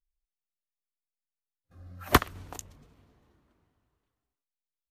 My son James using the stripped root of an Ivy plant to bash the ground. It sounded to us a bit like a film punch. Dry. Just recorded on a phone I'm afraid.
Made by James and Malcolm Galloway.